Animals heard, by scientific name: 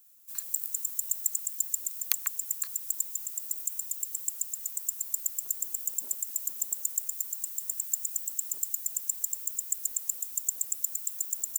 Decticus albifrons